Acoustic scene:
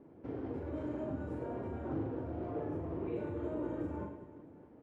cafe